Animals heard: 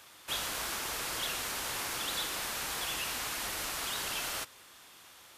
Red-eyed Vireo